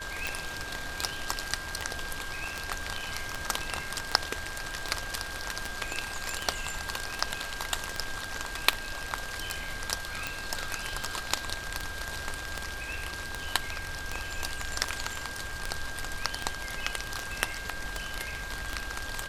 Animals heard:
American Crow, American Robin, Blackburnian Warbler, Great Crested Flycatcher